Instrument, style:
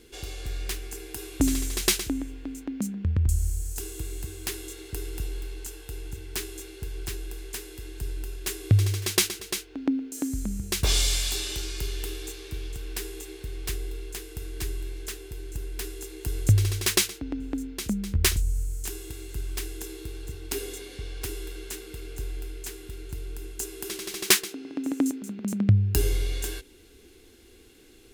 drum kit, latin